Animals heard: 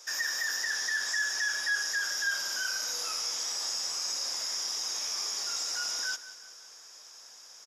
Buff-throated Woodcreeper, Hauxwell's Thrush